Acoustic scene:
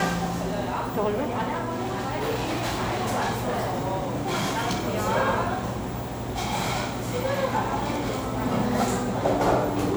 cafe